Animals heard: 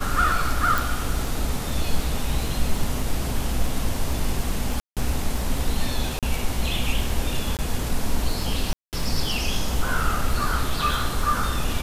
American Crow, Black-throated Blue Warbler, Blue Jay, Eastern Wood pewee, Red-eyed Vireo